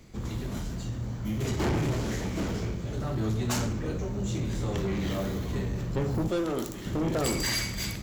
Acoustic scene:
restaurant